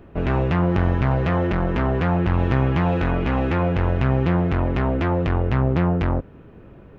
Space chase ambient music
ambient, commnication, cosmos, dream, effect, fiction, fight, future, laser, music, science, sci-fi, space, spaceship, speed, stars, synth, tension, weird